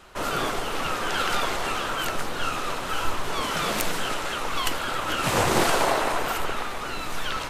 Sea and Seagull, wave
It is the sound from seaside of Gümüsdere in Turkey. In winter seagulls and strong waves.
seaside, beach, wind, wave